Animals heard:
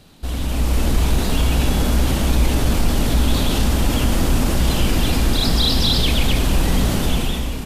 Mourning Warbler, Red-eyed Vireo